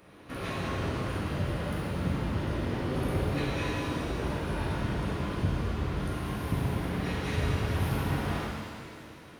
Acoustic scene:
street